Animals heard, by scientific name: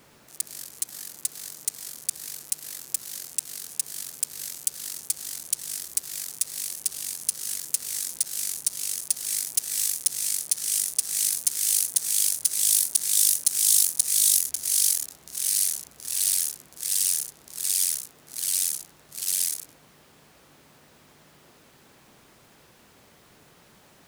Chorthippus mollis